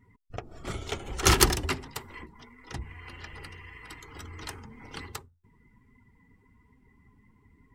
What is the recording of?
video recorder load cassette 01
Sound of a videocassette loaded in a videorecorder.
Recorded with the Fostex FR2-LE and the Rode NTG-3.
videorecorder, videocassette, recorder, insert, cassette, video, load, tape